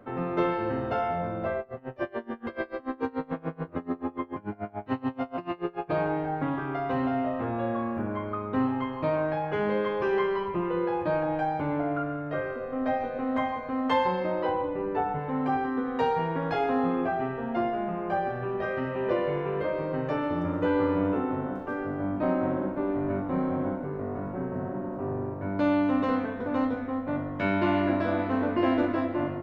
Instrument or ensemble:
solo piano